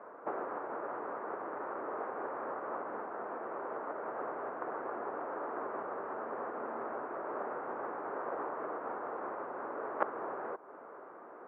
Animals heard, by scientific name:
Poecilimon zwicki